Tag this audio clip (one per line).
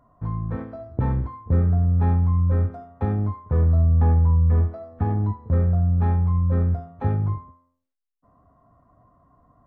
60
60bpm
bass
bpm
dark
loop
loops
piano